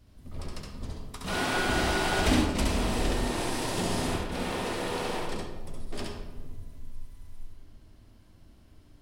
My printer doing some printing.
drucker, machine, paper, print, printer, printing, scan